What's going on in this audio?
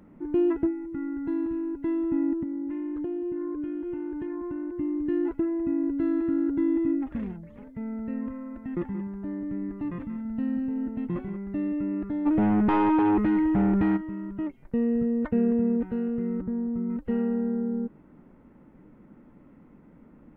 Some melodies being played on acoustic guitar, and recorded by non professional microphone in room
Please check up my commercial portfolio.
Your visits and listens will cheer me up!
Thank you.